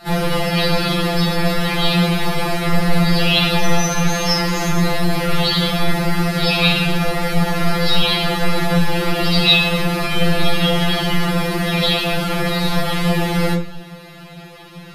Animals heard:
Black-throated Green Warbler, Hermit Thrush, Red-eyed Vireo